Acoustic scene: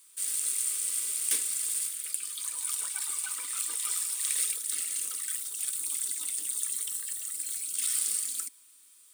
kitchen